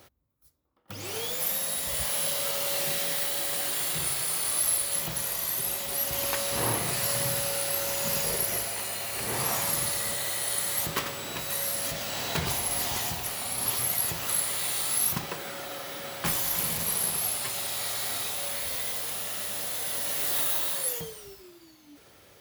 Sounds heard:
footsteps, vacuum cleaner